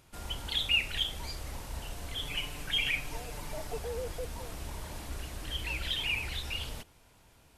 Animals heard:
Common Bulbul, Lawrence's Goldfinch